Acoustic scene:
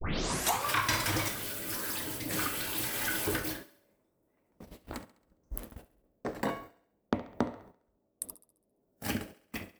kitchen